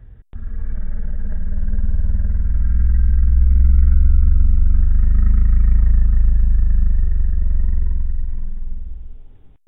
Monster Low Rumble 1
A low monster rumble.
creature, fantasy, low, monster, rumble